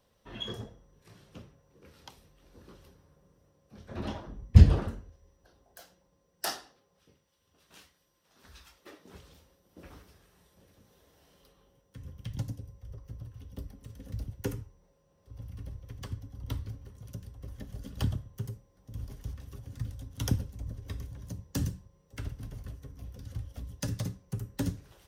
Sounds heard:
door open close, footsteps, keyboard typing, light switch